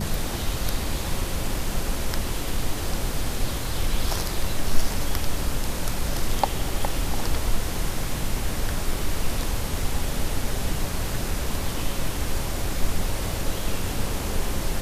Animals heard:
Ovenbird